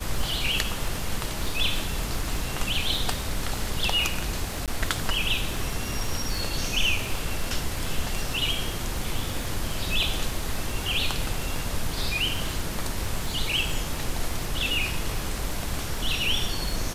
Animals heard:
Black-throated Green Warbler, Blackburnian Warbler, Red-breasted Nuthatch, Red-eyed Vireo